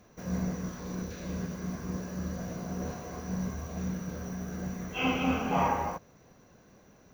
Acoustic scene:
elevator